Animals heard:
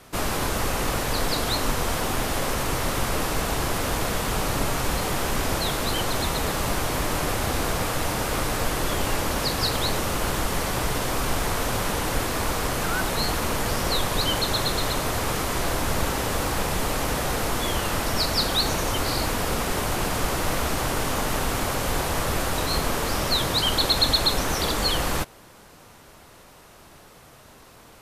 Fox Sparrow